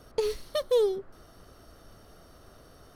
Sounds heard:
chuckle and chortle, giggle, laughter, human voice